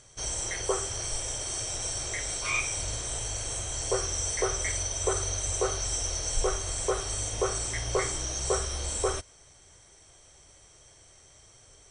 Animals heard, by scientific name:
Boana albomarginata, Boana faber, Dendropsophus elegans